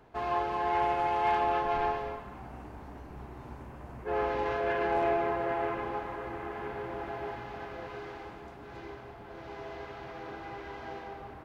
Train passing by, recorded in Saint-Léonard-d'Aston, Québec. Recorded with two SM 57, in a bedroom.
bell, train